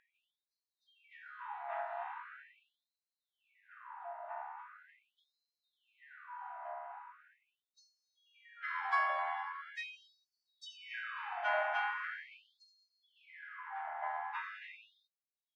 F Sharp Pentatonic Improv 05
Deep, even rumbling, soulful, Celtic sound, keys
pentatonic, celtic, instrumental, keys, soulful, deep, improvised, piano, f-sharp